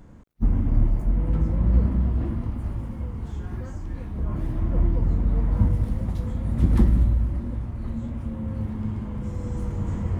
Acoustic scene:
bus